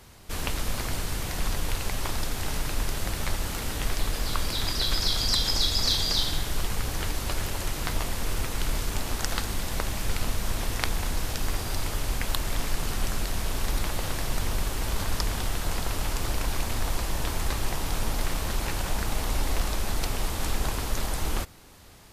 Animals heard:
Black-throated Green Warbler, Ovenbird